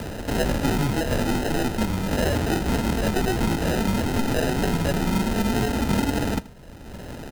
Used H2N to record Tbilisi metro from Didube station to Nadzaladebi station.